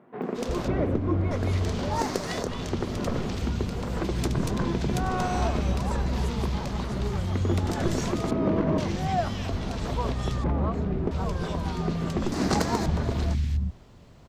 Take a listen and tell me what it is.
NewYear2011Brussels
Thousands of people gather to see the city of Brussels fireworks on new year's eve. The recording is a little compressed and I couldn't avoid clipping now an then, but on the other hand the atmos is very lively.
brussels, cheering, countdown, fireworks, french, happy, new, people, shouting, square, year